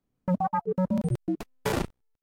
Some melodic and clicky rhythmic notes. Created with a Nord Modular making FM feedback processed through a gate and other manipulations.
nord, bloop, fm, funny, beep, notes, rhythm, loop, space